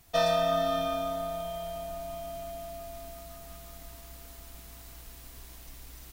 Hitting11-5-SM58-8inAway
Struck from the bottom again whilst hanging vertically from 1 wire, the 11 1/2" bowl were struck on the bottom with the needlenose pliers, with the Shure SM58 mic held approximately 8" away from the interior of the bowl.
SM58, hittingSteel